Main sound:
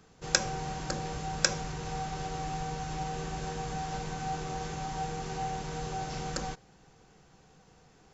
valve